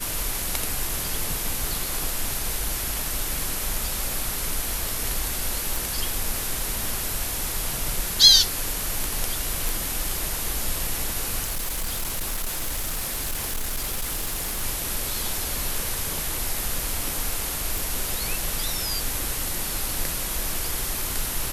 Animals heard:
Hawaii Amakihi